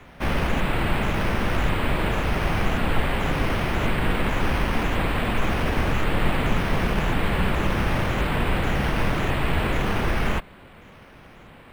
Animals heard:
Golden-crowned Kinglet